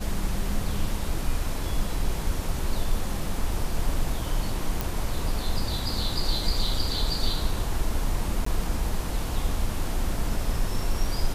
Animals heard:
Black-throated Green Warbler, Ovenbird, Red-eyed Vireo